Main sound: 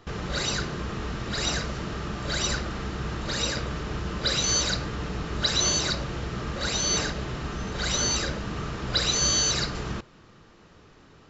slide rail